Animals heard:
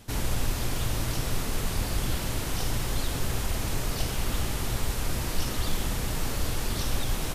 Unknown Mammal